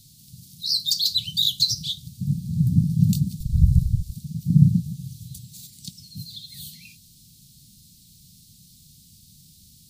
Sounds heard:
bird vocalization and bird call and bird song, bird, wild animals, animal